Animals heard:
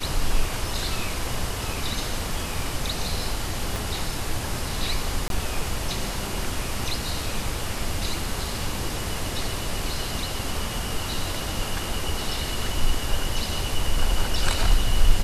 Black-headed Saltator